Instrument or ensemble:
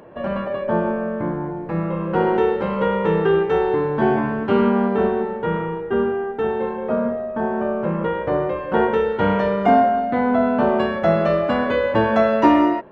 solo piano